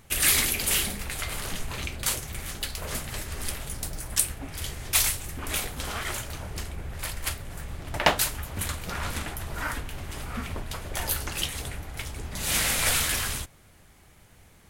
Picking and sorting the clam at sea
Sound of shellfishers picking out clams and other seafood in a location near the port.
almeja, sea, shellfish, marisqueo, mar, trabajo, clam, work